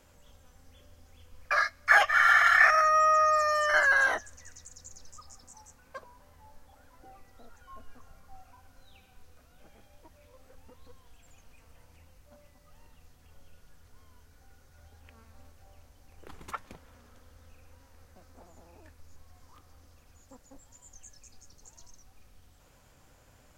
This is our rooster Faranelli.